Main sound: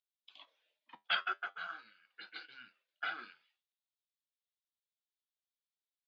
throat clearing